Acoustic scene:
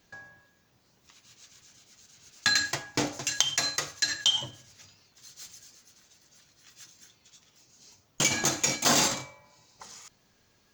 kitchen